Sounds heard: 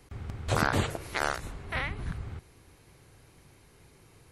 fart